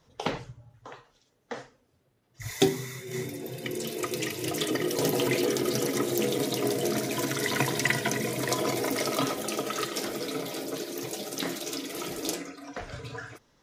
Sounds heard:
footsteps, running water